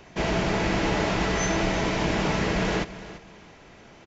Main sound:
fan